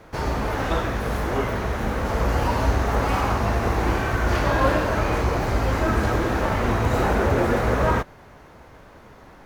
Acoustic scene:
subway station